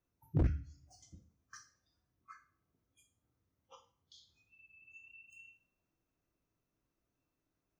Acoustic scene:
park